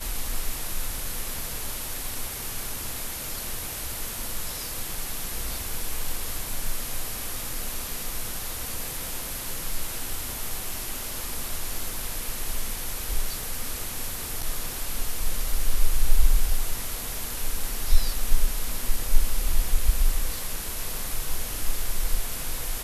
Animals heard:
Hawaii Amakihi